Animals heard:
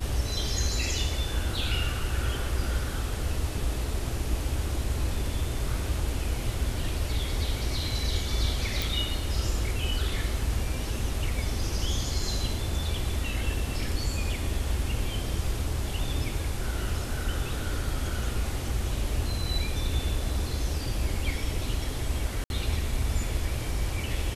American Crow, Black-capped Chickadee, Chestnut-sided Warbler, Gray Catbird, Ovenbird